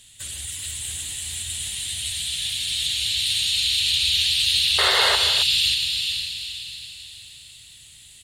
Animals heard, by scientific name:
Henicopsaltria eydouxii